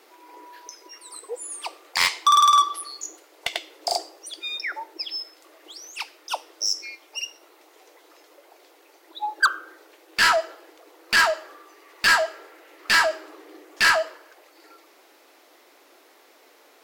A cleaner version of boziav's recording. They are also excellent mimics, the first one I ever heard convinced me that a train was coming towards me!
bird, birdprosthemadera-novaeseelandiae, birds, mono, new-zealand, tui